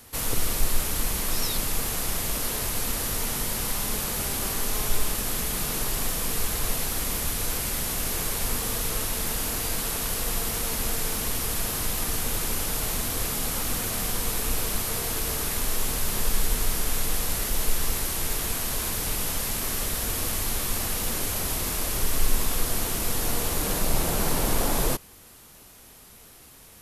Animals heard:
Hawaii Amakihi